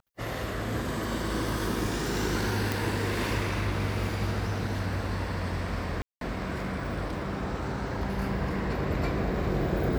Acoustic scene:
street